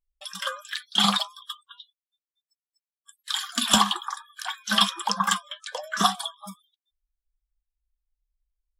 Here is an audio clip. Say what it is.
Water Slosh in Metal Bottle - various
Stainless steel "Swell" water bottle half filled with water and shaken around. Various sounds of the liquid sloshing inside the bottle. Sounds like water inside a metal canteen.
shake, stir, container, splash, slosh, foley, liquid, water, jug, steel, canteen, bottle, metal